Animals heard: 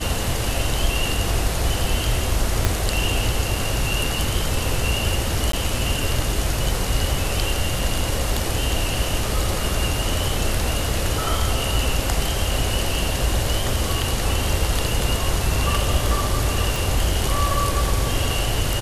Canada Goose